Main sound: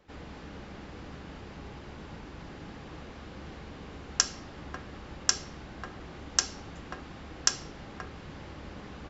valve